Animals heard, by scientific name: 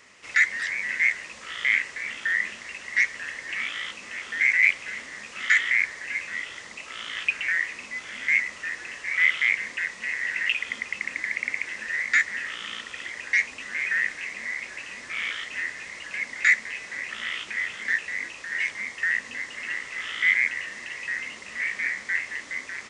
Boana bischoffi, Sphaenorhynchus surdus